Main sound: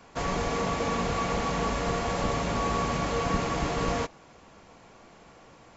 fan